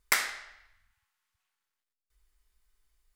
boat dock IR fix
cap gun IR zoom h1
impulse-response, IR, reverb